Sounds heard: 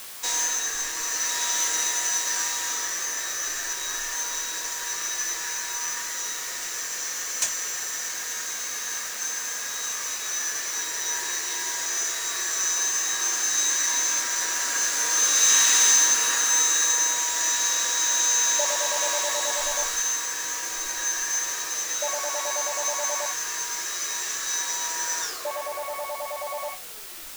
light switch, phone ringing, vacuum cleaner